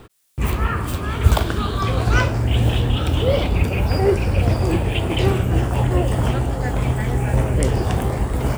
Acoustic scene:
park